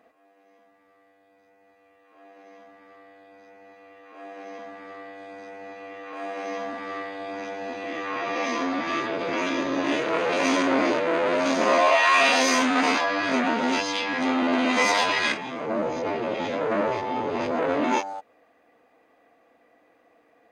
tk 11 mic scrape 3 amp 2
A heavily processed sound of a mic scraping on guitar strings.
electronic, guitar, music, processed